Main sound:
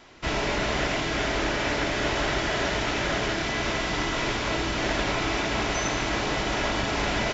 fan